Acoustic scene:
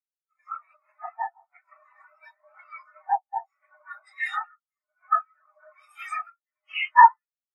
kitchen